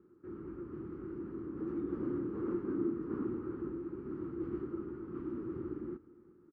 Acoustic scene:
subway